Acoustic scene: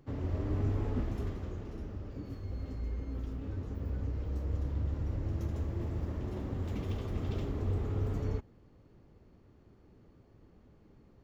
bus